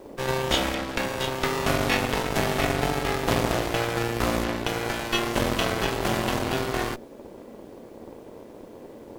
BAS-21022014 - Game Loop 6
Game Loops 1
You may use these loops freely if
you think they're usefull.
I made them in Nanostudio with the Eden's synths
(Loops also are very easy to make in nanostudio (=Freeware!))
I edited the mixdown afterwards with oceanaudio,
;normalise effect for maximum DB.
If you want to use them for any production or whatever
23-02-2014